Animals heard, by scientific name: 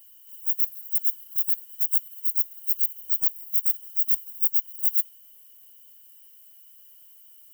Platycleis intermedia